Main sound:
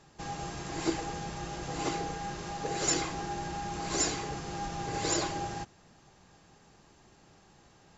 slide rail